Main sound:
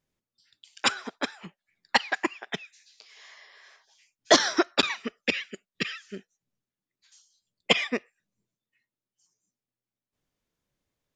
cough